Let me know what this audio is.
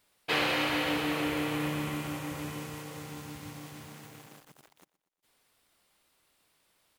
Marching Hand Cymbal Pair Volume 11
This sample is part of a multi-velocity pack recording of a pair of marching hand cymbals clashed together.
crash, percussion, band, cymbals, orchestral, marching, symphonic